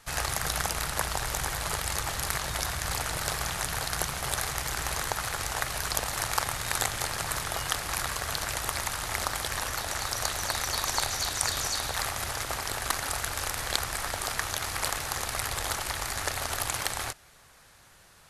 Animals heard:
Ovenbird